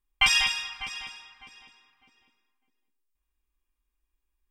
GUI Sound Effects 080
GUI Sound Effects
Game, Design, SFX